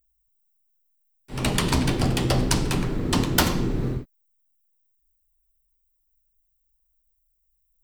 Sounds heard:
typing, domestic sounds and home sounds